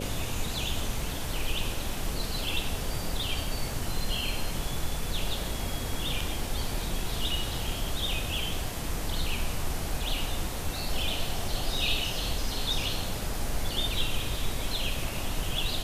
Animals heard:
Black-and-white Warbler, Eastern Wood pewee, Ovenbird, Red-eyed Vireo, White-throated Sparrow